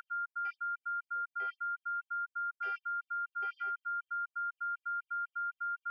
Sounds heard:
electric guitar, guitar, plucked string instrument, musical instrument, music